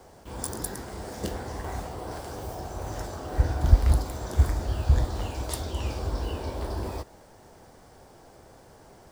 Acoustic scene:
park